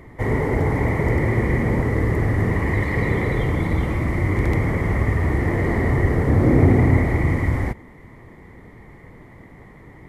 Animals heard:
Veery